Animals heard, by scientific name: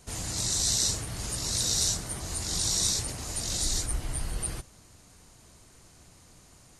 Neotibicen robinsonianus